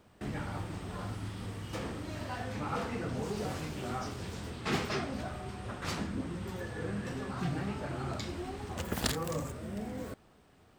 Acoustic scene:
restaurant